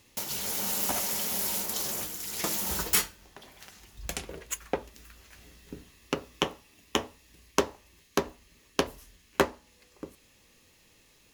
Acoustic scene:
kitchen